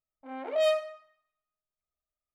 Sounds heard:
brass instrument, musical instrument, music